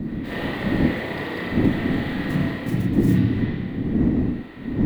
VNP lava
Standing five feet from lava slowly moving down a slope, near the ocean, and near Volcanoes National Park. You can hear the crackling of lava, which sounds similar to wood in a wood fireplace (but a little more hollow, or plastic-like). This recording is too windy for use in production, but can be used for research.
Recorded on 1 January 2013 with a Zoom H4. Light edits done in Logic.
field-recording, fire, lava, magma, volcano